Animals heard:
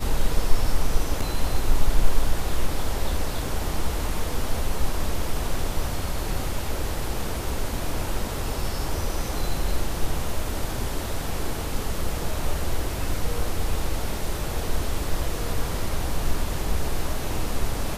Black-throated Green Warbler, Ovenbird